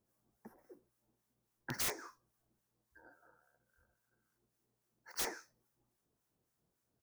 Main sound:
sneeze